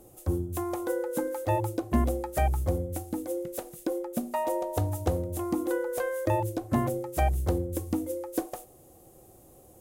The bunnies are enjoying the sunny day. But they need to be very quick, when they spot the fox!